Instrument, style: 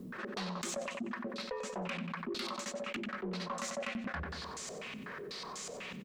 drum kit, funk